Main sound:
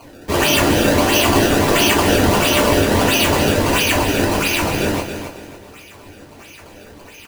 power saw